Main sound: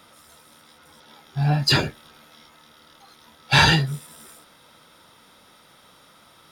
sneeze